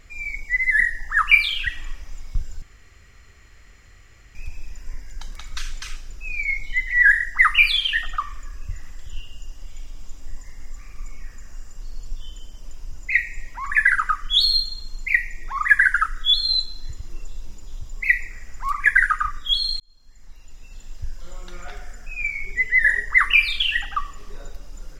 Bird Song 03
Asia, Nature, South, East